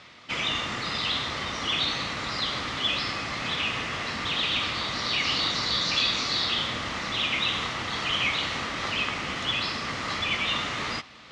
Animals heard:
Ovenbird, Red-eyed Vireo, Winter Wren